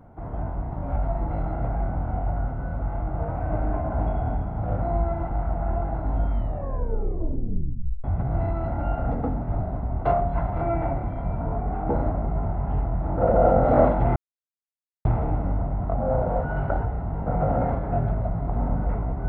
wharf island
processed sound of creaking platforms at the port of Genova.
creak, platform, processed